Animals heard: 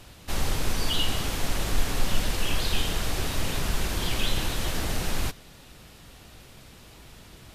Red-eyed Vireo